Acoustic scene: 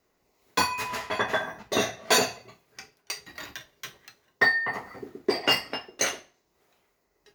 kitchen